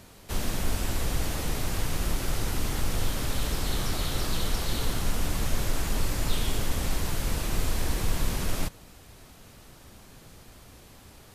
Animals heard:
Blue-headed Vireo, Ovenbird